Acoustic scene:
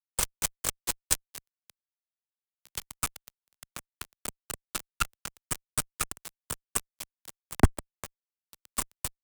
restroom